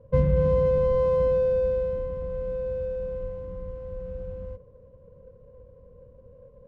Upright Piano Noise 10 [RAW]
Some raw and dirty random samples of a small, out of tune Yamaha Pianino (upright piano) at a friends flat.
There's noise of my laptop and there even might be some traffic noise in the background.
Also no string scratching etc. in this pack.
Nevertheless I thought it might be better to share the samples, than to have them just rot on a drive.
I suggest throwing them into your software or hardware sampler of choice, manipulate them and listen what you come up with.
Cut in ocenaudio.
No noise-reduction or other processing has been applied.
Enjoy ;-)